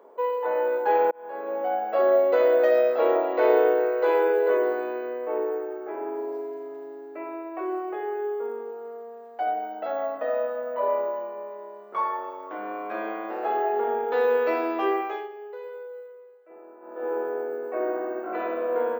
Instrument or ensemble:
solo piano